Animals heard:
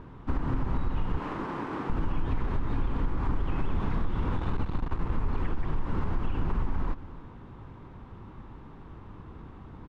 American Robin, Black-throated Blue Warbler, Red-eyed Vireo